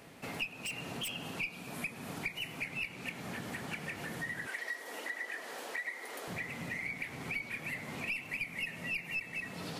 Happy Bird 2015-10-16
A mockingbird sings like crazy on a warm October afternoon in California.
amb, ambience, bird, birds, birdsong, field-recording, mockingbird, nature